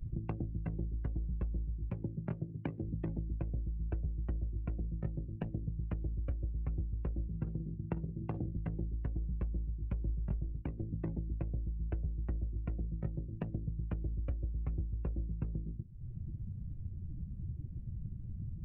90s DUB BASS
low, edm, wobble, dubstep, bass, sub, LFO, effect, free-bass, Dub, Wobbles